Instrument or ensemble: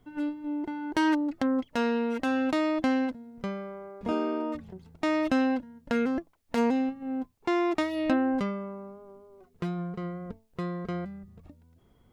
acoustic guitar